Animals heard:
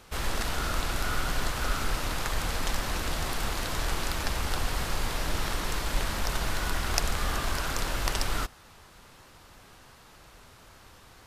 American Crow